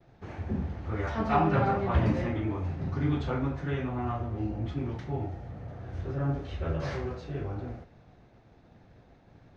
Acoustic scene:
elevator